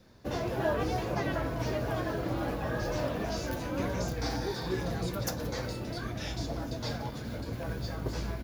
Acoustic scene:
crowded indoor